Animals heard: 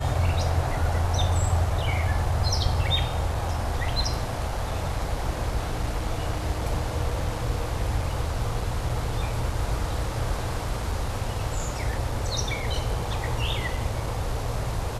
Gray Catbird